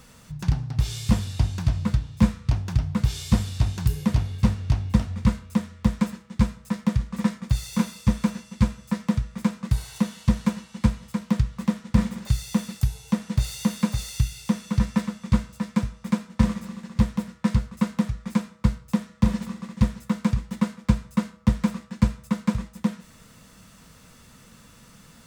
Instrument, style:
drum kit, jazz